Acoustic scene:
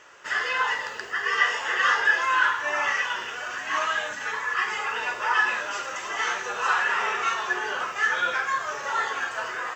crowded indoor